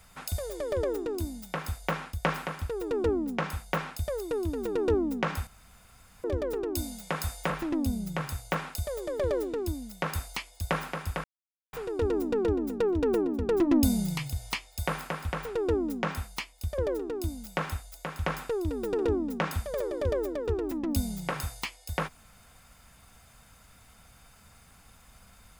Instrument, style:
drum kit, latin